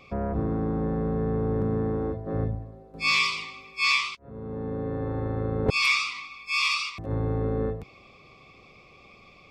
Halloween - Organ Music
organs good for halloween
Halloween, organ, sound